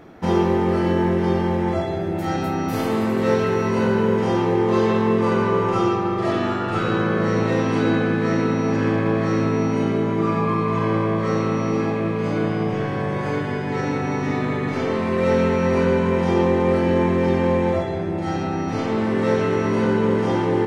Awesome Emotional Piano 2
journey, movie, awesome, drama, orchestral, cinematic, tear-jerking, piano, film, emotional, dramatic, sad